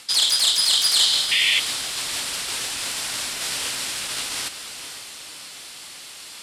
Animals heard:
Ovenbird